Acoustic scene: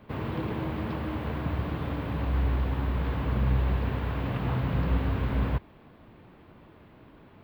residential area